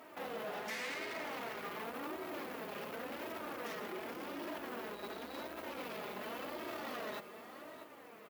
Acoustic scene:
subway station